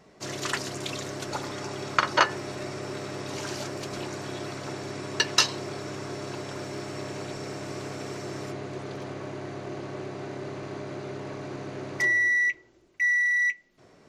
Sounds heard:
cutlery dishes, microwave, running water